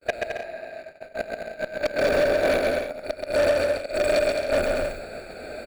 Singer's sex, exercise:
male, arpeggios